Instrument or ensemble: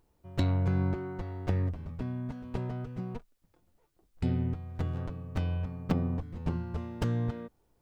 acoustic guitar